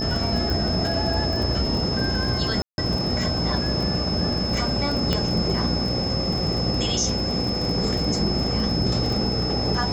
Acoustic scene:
subway